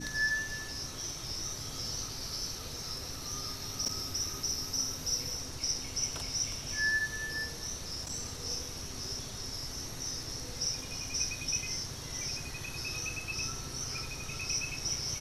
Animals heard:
Great Antshrike, Undulated Tinamou, White-winged Becard, unidentified bird